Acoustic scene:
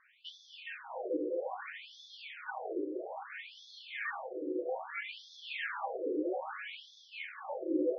park